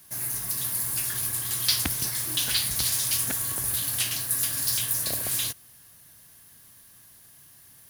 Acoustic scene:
restroom